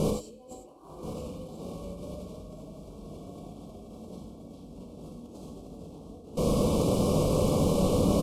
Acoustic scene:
subway station